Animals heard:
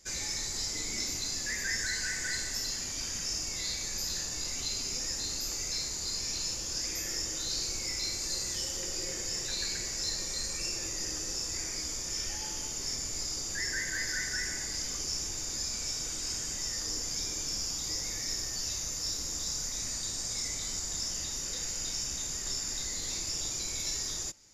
Black-faced Antthrush, Cinereous Tinamou, Hauxwell's Thrush, Screaming Piha, Solitary Black Cacique, White-rumped Sirystes